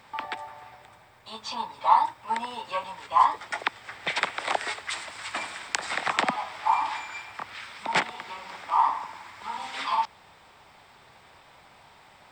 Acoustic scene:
elevator